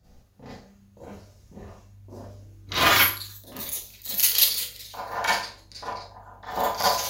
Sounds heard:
footsteps, keychain